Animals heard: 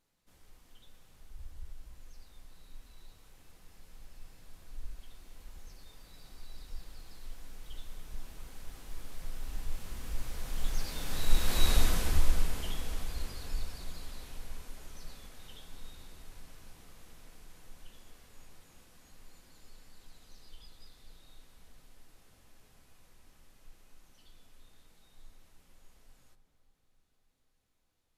Golden-crowned Kinglet, Mountain Chickadee, Western Tanager, Yellow-rumped Warbler